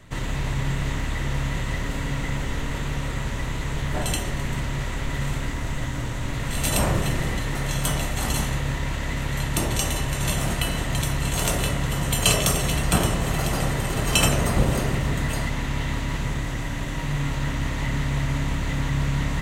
Construction Dumpster Delivery
A truck delivers a large dumpster used to haul off construction waste. Truck idles, moves into position, drops off the dumpster, and drives off.